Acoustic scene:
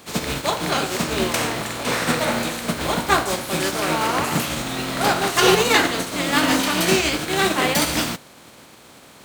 crowded indoor